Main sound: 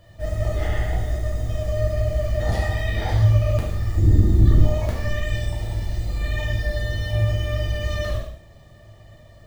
mosquito